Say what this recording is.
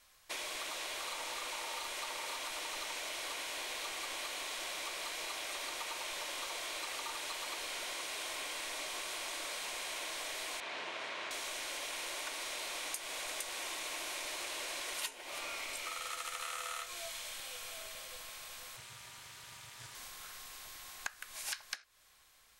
ibm personal system 2 power on self test bootstrapping power off
This is IBM personal system 2 computer powering on, tthen POST, bootstrap and lastly power off.